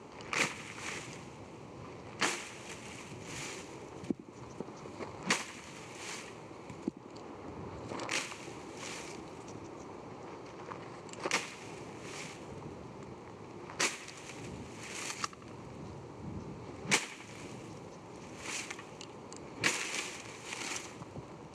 Hitting Tall Grass
Hitting tall dry grass with a stick. Might be useful for things falling on dry grass.
fall, feet, foot, footsteps, walk, walking